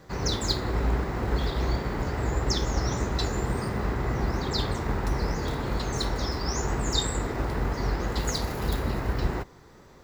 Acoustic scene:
park